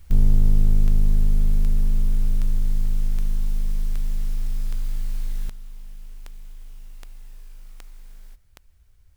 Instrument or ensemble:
fm piano